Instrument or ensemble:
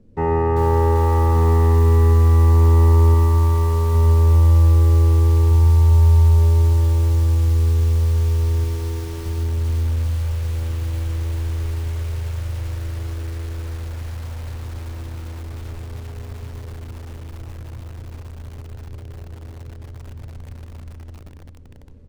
grand piano